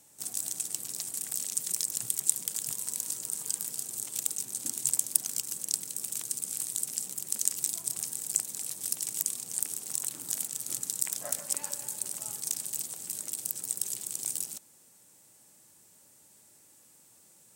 snow on leaves
Sound of snow pellets colliding with dry leaves of a tree. Some evening city ambience as well.
Recorded by Sony Xperia C5305.
dry, field-recording, leaf, leaves, snow, weather